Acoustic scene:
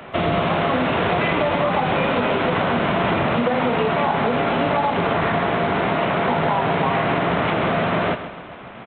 subway